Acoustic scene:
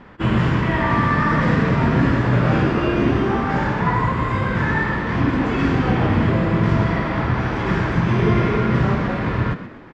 cafe